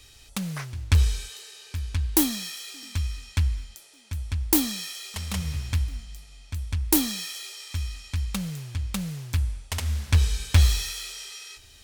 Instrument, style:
drum kit, rock